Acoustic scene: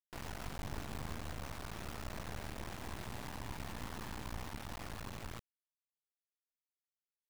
street